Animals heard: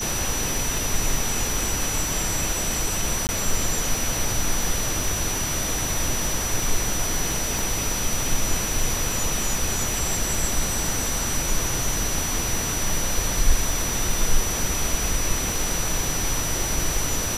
Golden-crowned Kinglet, Red-breasted Nuthatch